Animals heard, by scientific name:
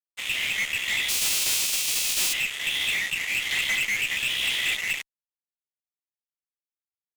Boana bischoffi, Leptodactylus latrans, Scinax perereca, Sphaenorhynchus surdus